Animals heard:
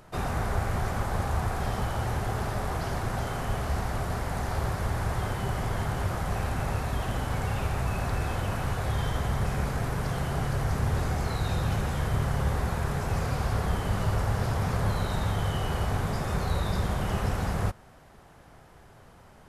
Baltimore Oriole, Red-winged Blackbird